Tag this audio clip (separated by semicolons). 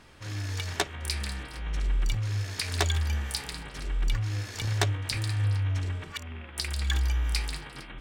atm; bottle; drum; modem; sampled; techno